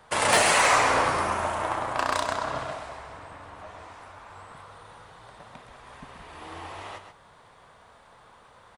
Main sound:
car